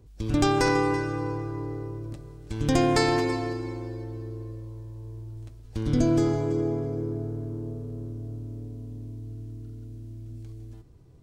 slow, dreamy, 7th chords played on a nylon string guitar.